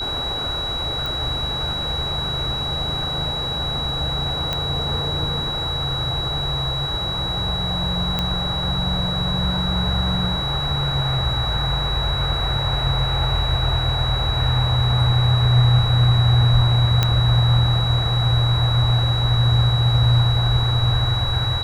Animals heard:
American Crow